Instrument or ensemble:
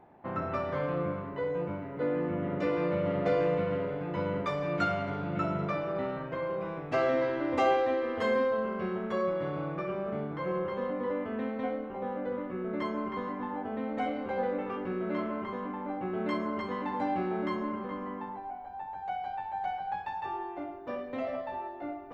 solo piano